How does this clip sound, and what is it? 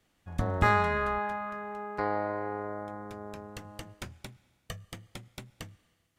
Vivace, con screamo - Electric Solo
This is a remake of Bartok's "County Fair". It was originally input as MIDI into Digital Performer. Many of the original notes are changed with patches and some editing. Bartok's original rendition was with a single piano. Honestly after redoing it I thought he would turn over in his grave screaming if he heard my version. So, I gave it the name "Vivace, con screamo". I also added a piano solo section in it from parts of the original. Enjoy!
bartok, con, county, fair, screamo, song, vivace